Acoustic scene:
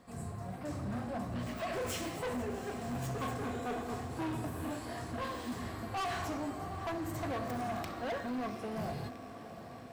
cafe